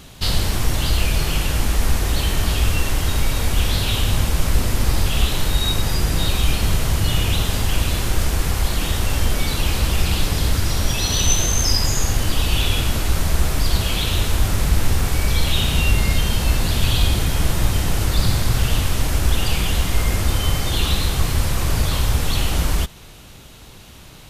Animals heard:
Black-throated Green Warbler, Hermit Thrush, Ovenbird, Red-eyed Vireo